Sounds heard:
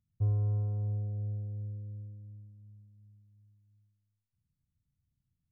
bowed string instrument, musical instrument, music